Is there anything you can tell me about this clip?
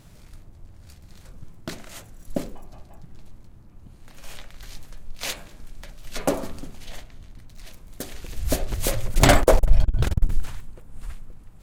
FX Footsteps Metal 02
foley, foot, footsteps, shoe, step